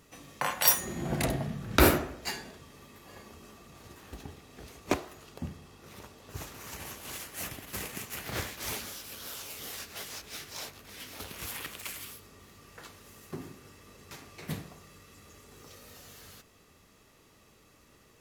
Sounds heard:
cutlery dishes, wardrobe drawer open close